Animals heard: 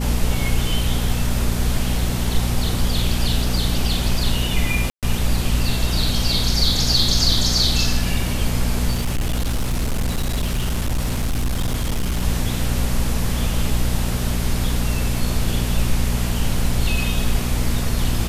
Black-throated Green Warbler, Ovenbird, Red-eyed Vireo, Wood Thrush